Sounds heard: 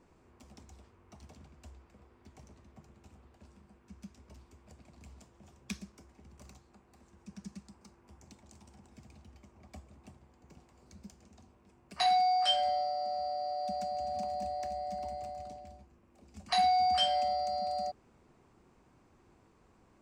bell ringing, keyboard typing